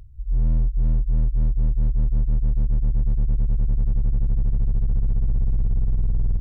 Sound effect or weird sub bass wobble down loop. 4 bars in length at 140 bpm
I used audacity to generate two tones both 41.2 or E (e1). On one I applied a sliding pitch shift. For some reason this creates a nice wobble.
I adjusted the gain to +6 decibal in this particular sample, with these low frequencies this makes the sine wave sound more like a tone, rather than the rumble or low throb you get at 0.